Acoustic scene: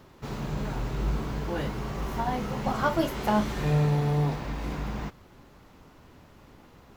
street